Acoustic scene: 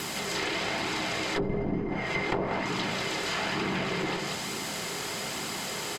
kitchen